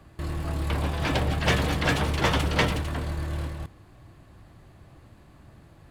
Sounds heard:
engine, mechanisms